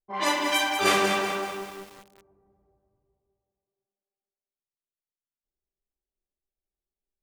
Short Brass Fanfare 2
Short Brass Fanfare.
fanfare, short, brass